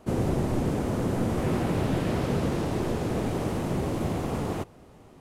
Storm waves breaking on sandy beach in Bournemouth - clean recording
Clean recording with no wind noise of big waves breaking on a sandy beach at night, from a few metres away. Recorded handheld on a Tascam DR-22WL with a Rycote softie in practically windless conditions.
ocean, sea, white-noise, seaside, stereo, wildtrack, big, sandy-beach, clean-recording, coast, tascam, storm, soft, atmos, surf, booming, nature-sounds, beach, sand